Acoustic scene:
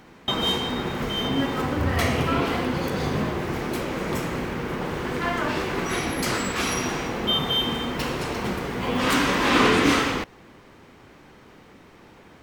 subway station